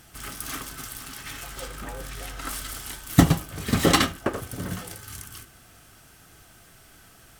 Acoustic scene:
kitchen